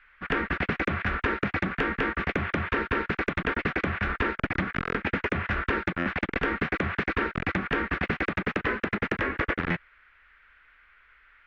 processed acidized loop
dnb, idm, processed